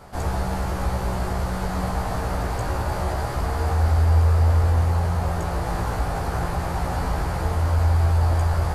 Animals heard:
American Crow